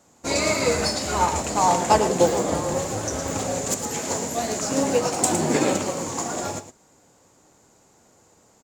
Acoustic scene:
crowded indoor